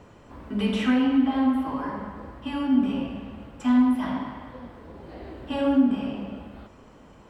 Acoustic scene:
subway station